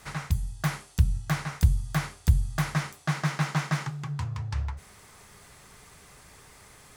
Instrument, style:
drum kit, rock